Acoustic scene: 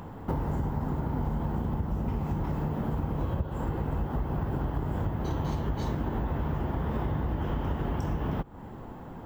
residential area